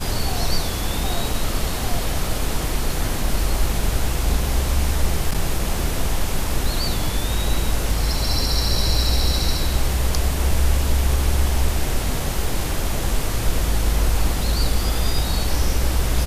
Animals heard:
Black-throated Green Warbler, Eastern Wood pewee, Pine Warbler, Yellow-billed Cuckoo